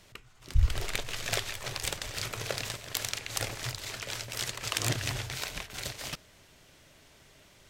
Paper bag
bag, crumble, paper, wrapping